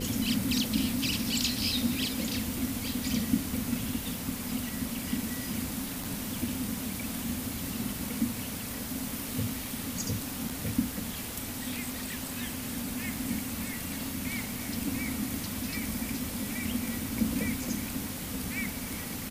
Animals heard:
White-browed Sparrow-Weaver